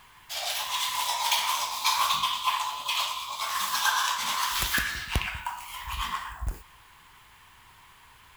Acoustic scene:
restroom